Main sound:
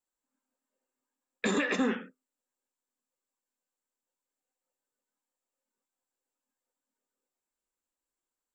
throat clearing